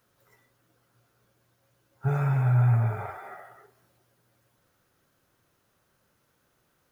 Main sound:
sigh